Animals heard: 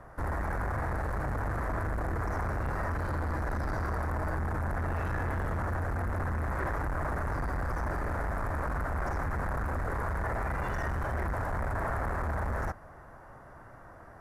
Eastern Kingbird, Red-winged Blackbird, Wood Thrush